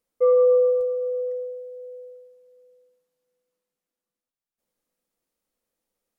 Medium sized Pyrex bowl struck once with a fingernail. Recorded with a 5th-gen iPod touch. Edited with Audacity.